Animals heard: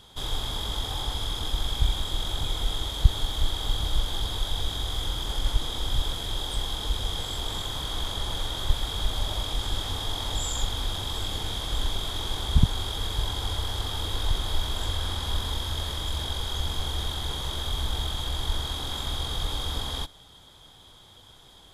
Cedar Waxwing